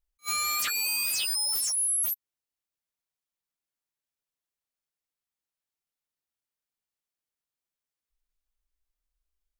asceninding weirdness
sci-fi, odd, science, fi, weird, fiction, sci